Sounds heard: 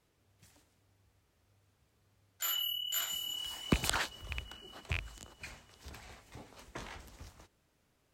bell ringing, footsteps